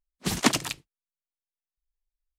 Sword hits the body
blood, body, fight, flesh, kill, punch, sword